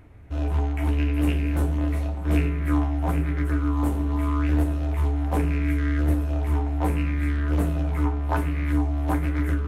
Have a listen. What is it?
Didgeridoo and shaker - D key
Playing a didgeridoo in D and other instruments at the same time.
And for more awesome sounds, do please check out my sound libraries.
didgeridoo, australia, shaker, didjeridu, tribal